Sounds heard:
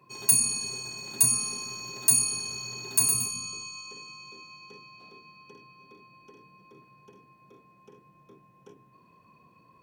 clock, mechanisms